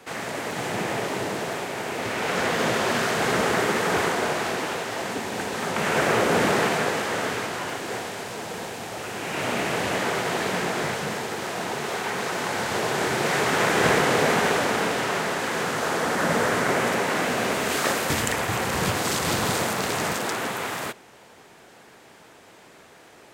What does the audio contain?
Pattaya beach recorded near the waves and foams with Rode iXY.